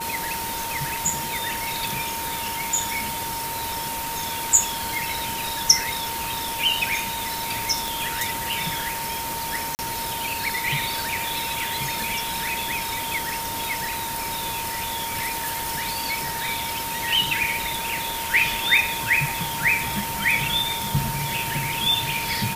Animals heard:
Slate-colored Boubou, Variable Sunbird, White-browed Robin-Chat